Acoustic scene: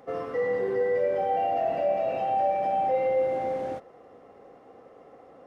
subway station